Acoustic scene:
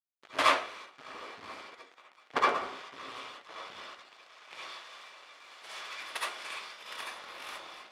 kitchen